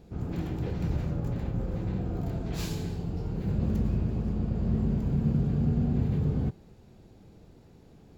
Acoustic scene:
bus